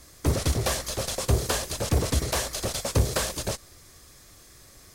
Hardbass
Hardstyle
Loops
140 BPM
140, BPM, Hardbass, Hardstyle, Loops